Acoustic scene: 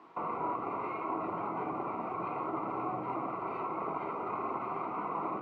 subway